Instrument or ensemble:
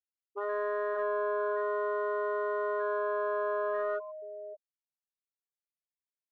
accordion